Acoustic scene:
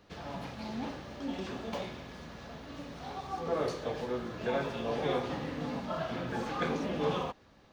cafe